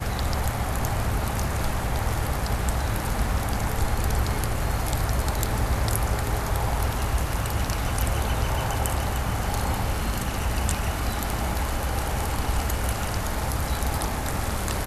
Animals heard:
Northern Flicker